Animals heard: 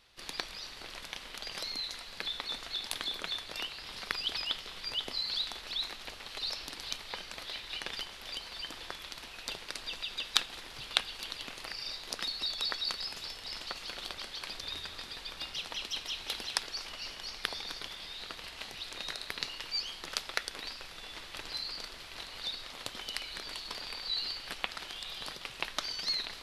Apapane, Hawaii Amakihi